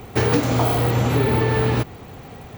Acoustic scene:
cafe